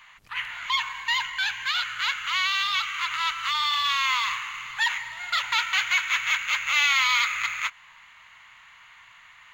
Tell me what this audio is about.
Cackling witch toy recorded with B1 microphone.
cackle, female, toy